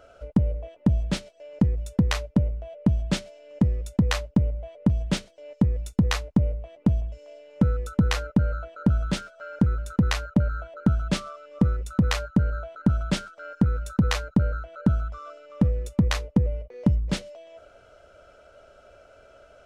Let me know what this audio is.
This is a loopable sample that contains both rhythmic and a melody components. It is even possible to cut out some sub-loops from it, as there are distinct melody phrases.Made in Reason.
120bpm, drum, loop, loopable, melody, music, nice, rhythm, rhythmic